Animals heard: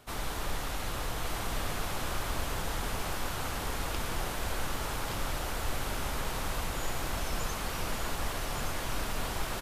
Brown Creeper